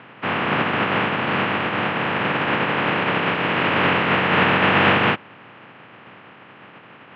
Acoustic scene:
street